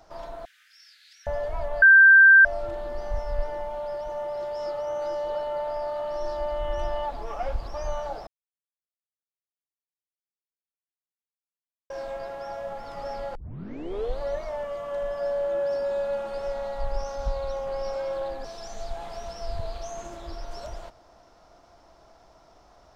Recording from the rooftops in Marrakech, Morocco, of all the local mosques giving the evening call to prayer.
mosques, muezzin, islam, prayer, morocco